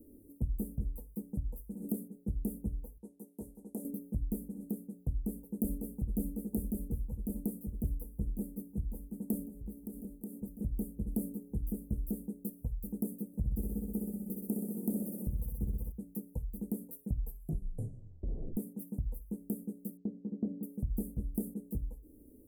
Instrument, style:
drum kit, latin